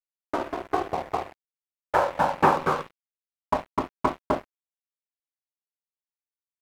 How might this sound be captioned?
Knock Sound
Three different knocks on wood door.
knock, door-knock, wood-door